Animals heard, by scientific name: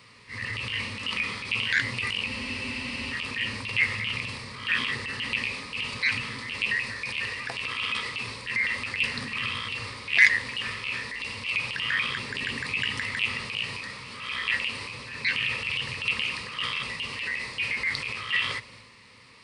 Boana bischoffi, Scinax perereca, Sphaenorhynchus surdus